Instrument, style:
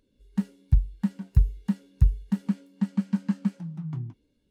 drum kit, rock